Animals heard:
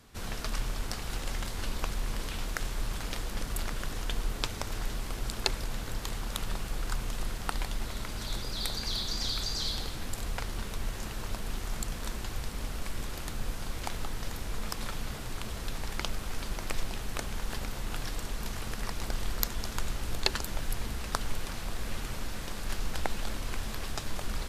Ovenbird